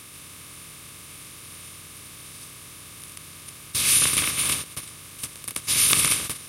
turn pages
book, pages